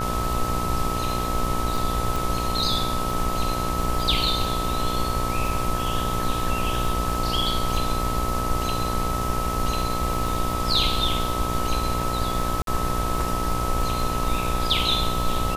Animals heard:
Blue-headed Vireo, Eastern Wood pewee, Scarlet Tanager